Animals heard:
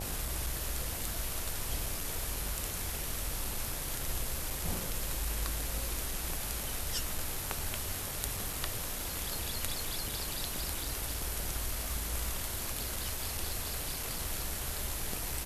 Hawaii Amakihi